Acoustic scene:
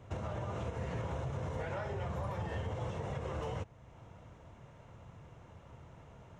subway